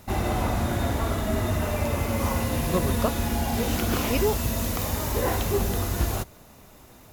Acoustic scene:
subway station